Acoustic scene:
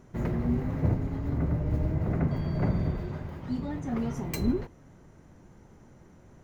bus